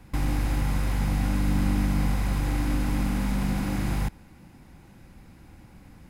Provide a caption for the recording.
mrecord15 pc 2 lp
A loop of the sound my computer makes while running.
computer, pc